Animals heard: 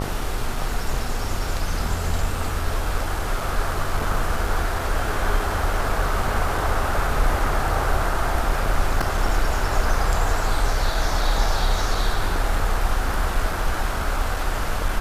Blackburnian Warbler, Ovenbird